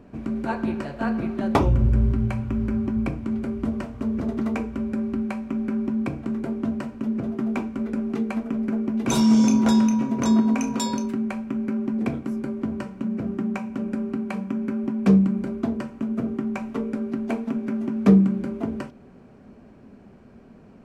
Mridangam in electroacoustic music
This is a recording made in a rehearsal session for an electroacoustic orchestra, where a mridangam is played throughout against the backdrop of an ambient soundscape of electro-acoustic orchestra.